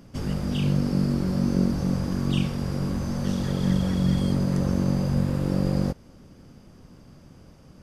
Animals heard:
Boat-billed Flycatcher